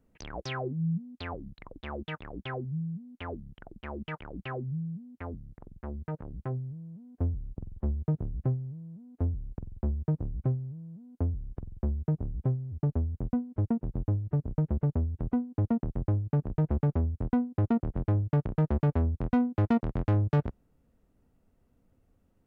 tb-03 120bpm random04
Sampled from my Roland tb-03. Created by using the randomize function. No distortion added.